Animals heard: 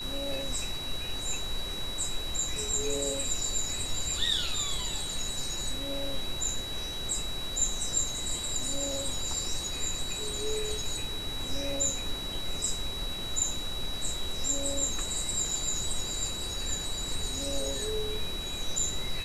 Roadside Hawk, Scrub Tanager, White-tipped Dove, unidentified bird